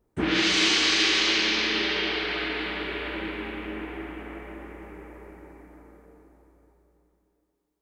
⇢ GREAT Fx Gong 1
Fx Gong. Processed in Lmms by applying effects.
cinematic-gong, gong, gong-cinematic, gong-fx, gong-sfx, gong-temple, shaman, temple-gong